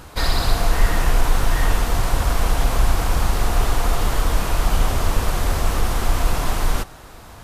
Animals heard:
Blue Jay, Pine Warbler